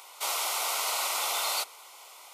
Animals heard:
Winter Wren